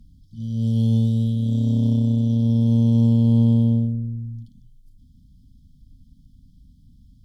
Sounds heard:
bowed string instrument, musical instrument, music